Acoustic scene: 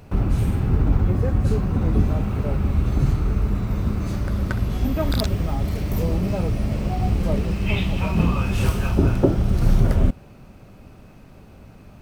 bus